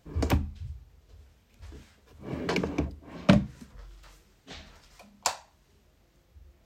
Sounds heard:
footsteps, light switch, wardrobe drawer open close